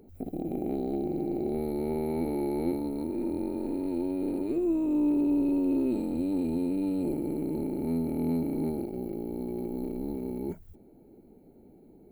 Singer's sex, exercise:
male, arpeggios